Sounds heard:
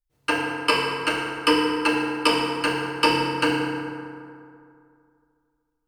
clock, mechanisms